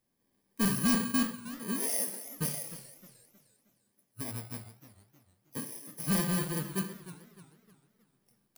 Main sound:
laughter